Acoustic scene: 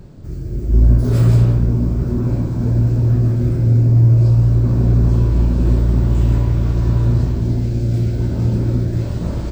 elevator